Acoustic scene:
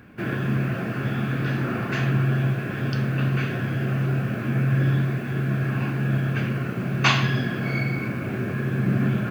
elevator